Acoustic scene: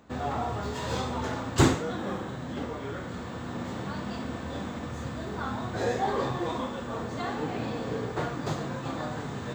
cafe